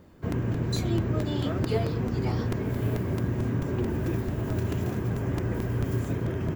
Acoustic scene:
subway